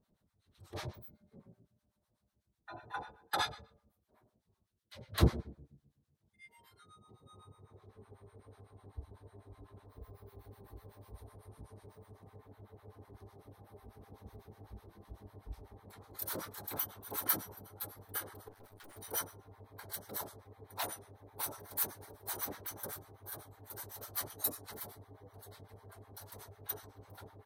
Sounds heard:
cutlery dishes, microwave, phone ringing